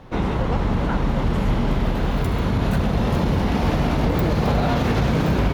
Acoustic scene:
residential area